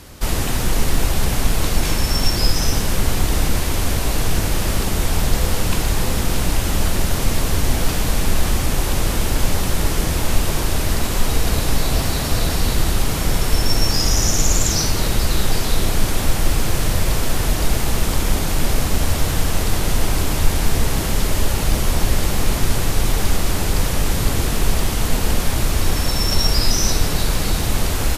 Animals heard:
Black-throated Green Warbler, Northern Parula, Ovenbird